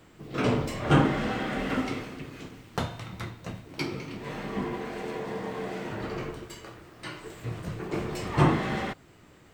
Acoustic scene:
elevator